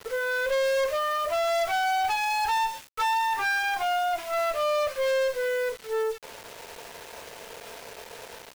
Flute - A natural minor - bad-timbre-staccato
Part of the Good-sounds dataset of monophonic instrumental sounds.
instrument::flute
note::A
good-sounds-id::7205
mode::natural minor
Intentionally played as an example of bad-timbre-staccato
neumann-U87, good-sounds, flute, Anatural, minor, scale